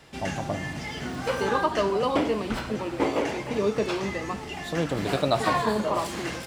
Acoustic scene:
restaurant